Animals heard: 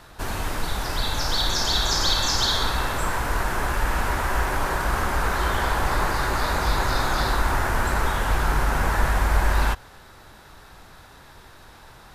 Ovenbird, Red-breasted Nuthatch, Red-eyed Vireo